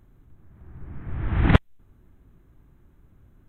This sound was made by popping a cellophane bag and recorded using an M-Audio Microtrack II. This sounds really good as a firework or an explosion sound, especially with reverb.